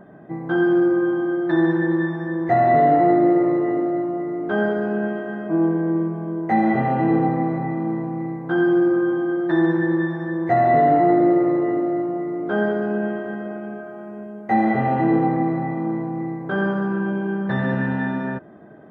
lonely piano3 60bpm
jingle, mood, movie, ambient, cinematic, soundscape, ambience, trailer, chord, interlude, music, loop, film, scary, background, atmosphere, pad, instrumental, dramatic, horror, piano, radio, suspense, dark, drama, instrument, spooky, background-sound